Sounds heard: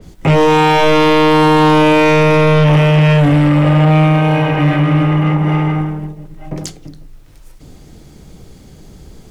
bowed string instrument, musical instrument, music